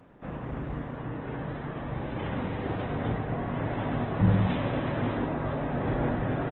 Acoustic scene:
elevator